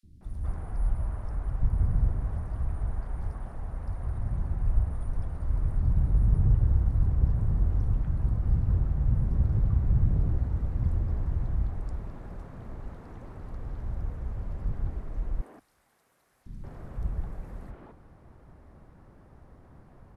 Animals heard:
Tufted Titmouse